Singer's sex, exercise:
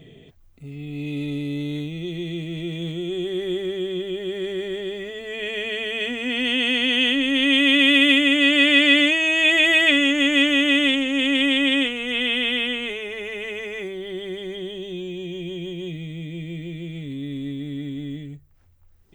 male, scales